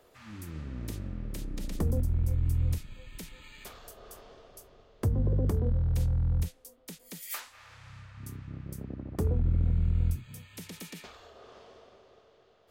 130bpm - FLStudio - 12 instruments
Features:
Thick, heavy 808 bass
sci-fi sfx/ambience
808 kick
short tick (hihats)
reverse cymbal
reverberating (echo/delay) clap
long breaths
light synth melody
beat, dark, synth, techno